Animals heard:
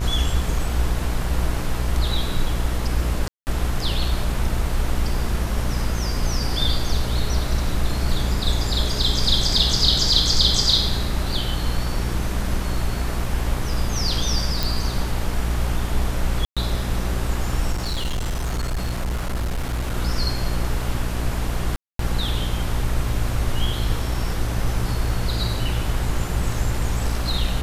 Black-throated Green Warbler, Blackburnian Warbler, Blue-headed Vireo, Louisiana Waterthrush, Ovenbird